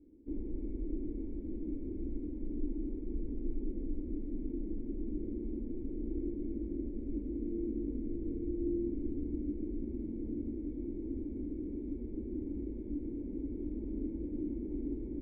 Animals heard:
Red-eyed Vireo